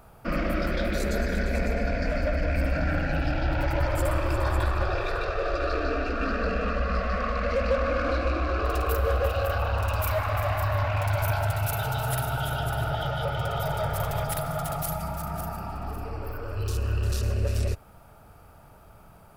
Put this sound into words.
Ambience Hell 00
A dark and hellish ambience loop sound to be used in horror games. Useful for evil areas where sinister rituals and sacrifices are being made.
hell, indiegamedev, game, sfx, frightening, horror, gaming, video-game, indiedev, gamedeveloping, games, rpg, videogames, gamedev, fear, terrifying, scary, fantasy, ambience, epic, frightful